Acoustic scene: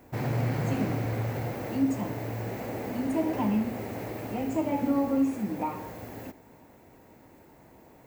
subway station